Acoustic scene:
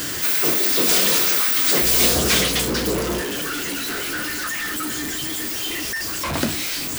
kitchen